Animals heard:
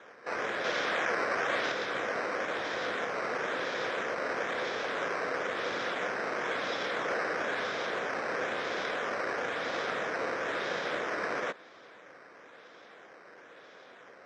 Ovenbird